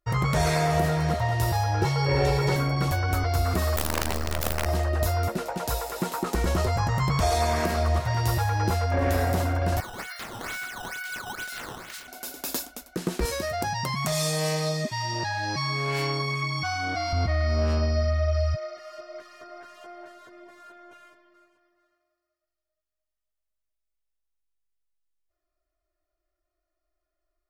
tilted synth dnb remix
DnB remix of Eroika´s "Tilted Synth 1 (140bpm)"
Jammed on the drums to this and added some synth and bassline stuff.
Drums recorded with one mic only(Rode NT1A)
THANK YOU Eroika for uploading so many great and inspiring sounds!!!
Breakbeat, 140bpm, Music, 424976, Uptempo, Drums, DnB, Synth, Electronic, Eroika, Remix